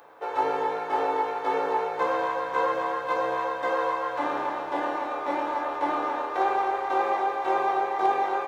bassline synth 110bpm-03
bassline synth 110bpm
club, house, dance, bass, trance, beat, progression, hard, bassline, 110bpm, rave, synth, electro, electronic, techno, loop